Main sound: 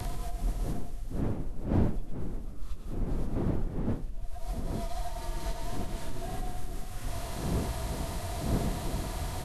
mosquito